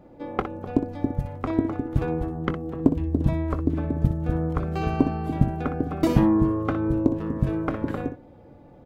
Keep At It loop
Recorded using Digitech JamMan Solo looping pedal. Electric/acoustic guitar and keyboard both plugged in. Layed down base track and then just played around, layering different tones.
slower paced. guitars meander through, playing off each other and the beat.
percussion, acoustic, original, loop, chill, guitar